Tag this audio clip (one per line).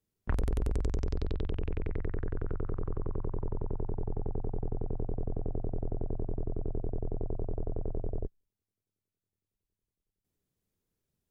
deckardsdream
synthetizer
single-note
midi-note-2
analogue
multisample
midi-velocity-90
D-1
cs80
synth
ddrm